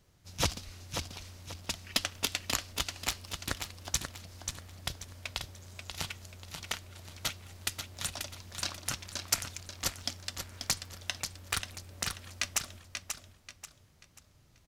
Stabbing an orange to get stabbing/murder sound effects
squishy, stabbing, Murder